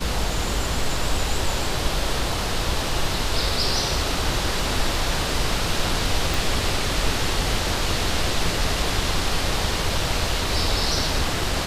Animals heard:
Black-and-white Warbler, Magnolia Warbler